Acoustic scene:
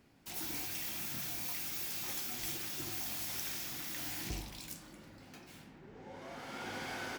restroom